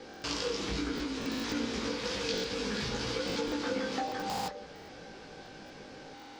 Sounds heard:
phone ringing, running water